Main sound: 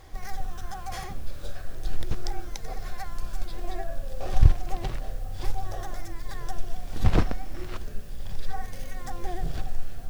mosquito